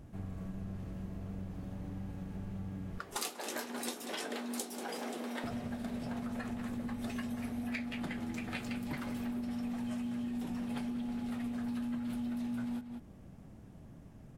velociraptor tongue flicker